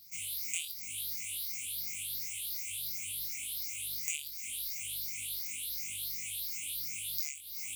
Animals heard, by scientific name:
Poecilimon thessalicus